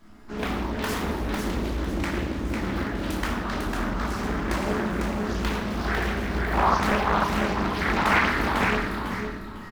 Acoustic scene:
park